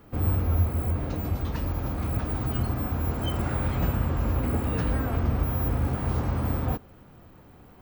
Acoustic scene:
bus